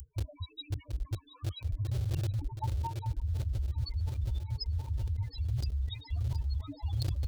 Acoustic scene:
kitchen